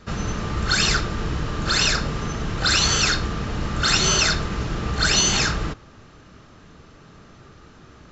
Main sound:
slide rail